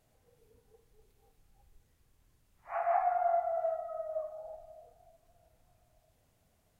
Coyote from the window 2 ampl
Early one cold December morning, this coyote woke me. This recording is the second taken, and was recorded from indoors, listening out the window. Amplified and edited for noise in Audacity.